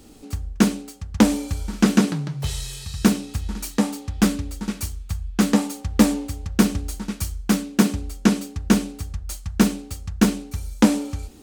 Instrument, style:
drum kit, rock